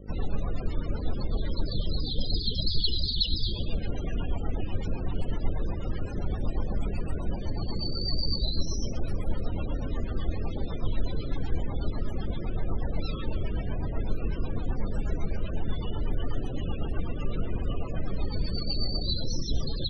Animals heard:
Black-throated Green Warbler, Ovenbird, Yellow-bellied Sapsucker